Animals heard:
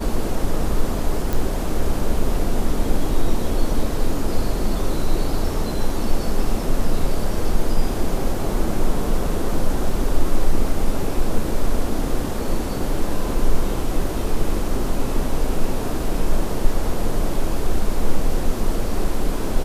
Black-throated Green Warbler, Winter Wren